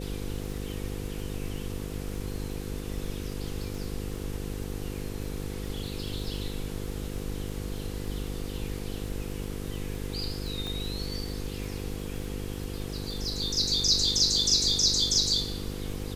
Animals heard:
Chestnut-sided Warbler, Eastern Wood pewee, Mourning Warbler, Ovenbird, Scarlet Tanager